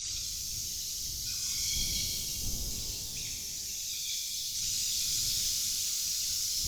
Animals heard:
Ovenbird, Wood Thrush